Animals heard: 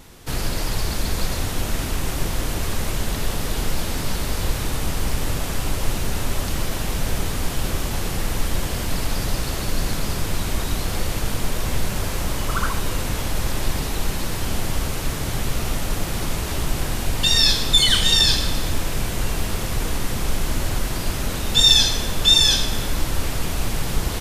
Blue Jay, Chestnut-sided Warbler, Common Loon, Eastern Wood pewee, Ovenbird